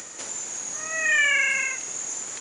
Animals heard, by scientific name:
Physalaemus albonotatus